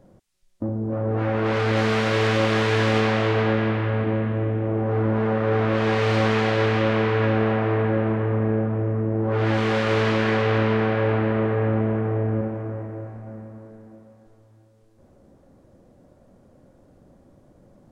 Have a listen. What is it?
analogue synth sweep A5
analogue-synth, sweep, sweeping, synthetisizer